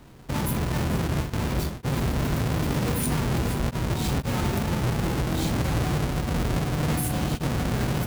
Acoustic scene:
subway